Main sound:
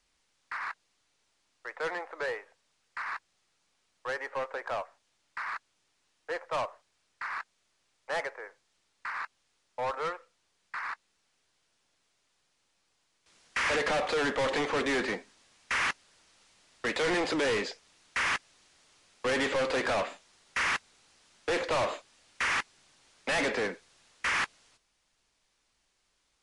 helicopter